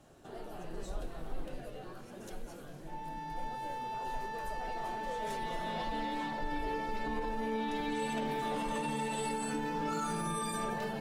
crowd arquestra warmingUp 2
minutes before starting concert by Macau Chinesse Orchestra